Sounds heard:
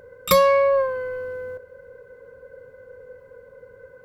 harp, musical instrument, music